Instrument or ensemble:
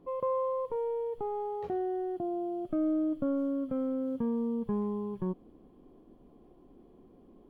electric guitar